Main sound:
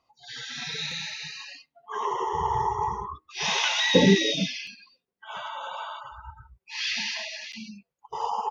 sigh